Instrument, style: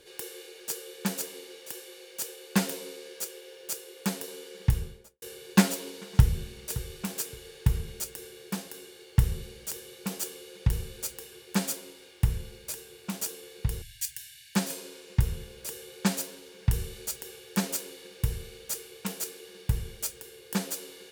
drum kit, jazz